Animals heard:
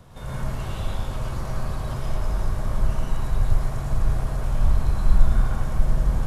Black-capped Chickadee, Common Grackle